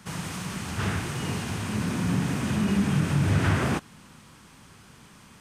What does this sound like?
French Horn in Street
Young man playing French Horn while the overground trains passes by, in the streets of Vienna, Austria
TASCAM iM2
general-noise, down-town, background-sound, french-horn, atmo, soundscape, atmospheric, ambient, street, horn